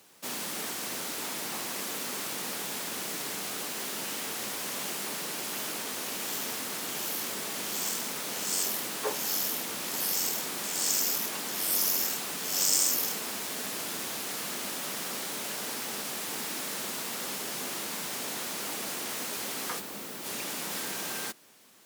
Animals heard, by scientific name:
Myrmeleotettix maculatus